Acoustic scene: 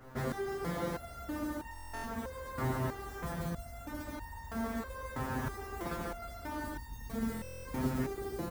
street